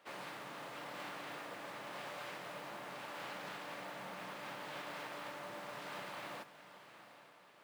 Ferry Boat Ventilation
Ventilation engine of a ferry boat
boat, diesel, ferry, Ferry-boat, rumble, ship, ventilation